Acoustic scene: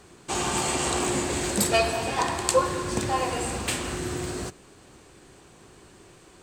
subway station